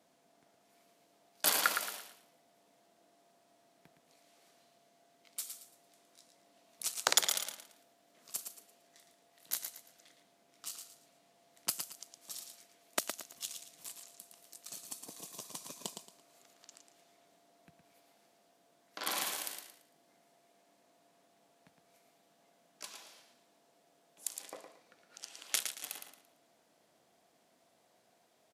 A collection of sounds made by manipulating small wooden scrabble tiles in various ways to get effects for a game.